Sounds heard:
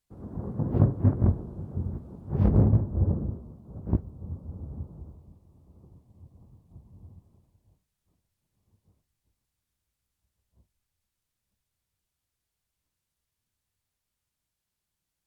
thunder, thunderstorm